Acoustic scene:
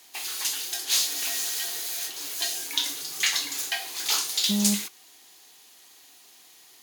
restroom